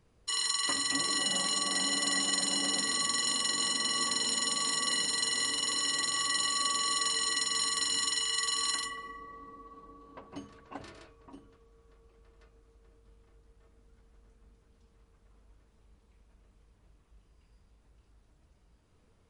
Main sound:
bell